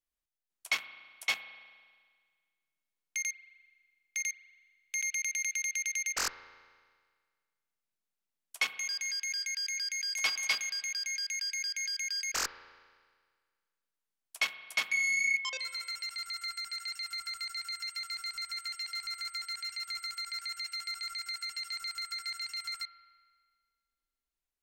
Attempt to recreate from scratch several sounds of the Dragon Ball scouter (rastreador).
00.00- Pressing scouter Button (They also appear throughout the entire audio)
00.02- Scouter starting up
00.08- Setting the Scouter before scaning someone
00.13- First Scan
00.30- Second Scan
00.39- Third Scan
00.52- Scouter locating the origing of a Power source
00.58- The Scouter notify the user about an approaching power that it has just detected
01.01- Fourth scan + overdrive because of too much power level + it explodes